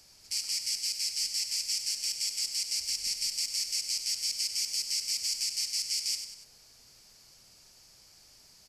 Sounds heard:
insect, wild animals, animal